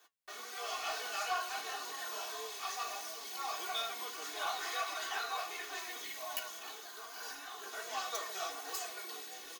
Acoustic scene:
crowded indoor